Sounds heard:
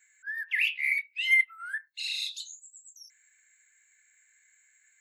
bird, wild animals, animal